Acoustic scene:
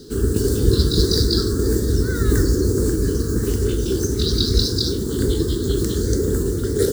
park